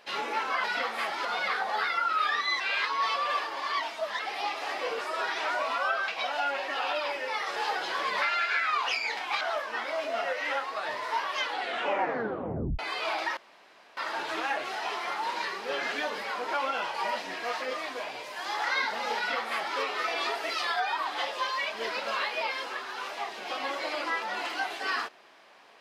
Children entering school
Criançças chegando à escola Sandoval, Ibirité, Brasil.